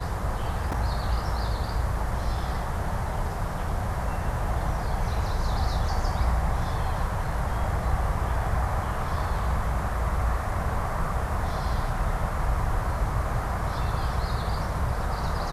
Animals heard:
Common Yellowthroat, Gray Catbird, Yellow Warbler